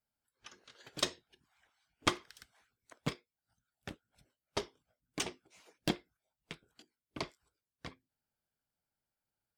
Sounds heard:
walk and footsteps